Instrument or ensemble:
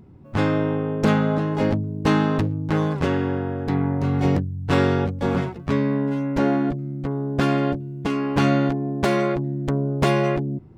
acoustic guitar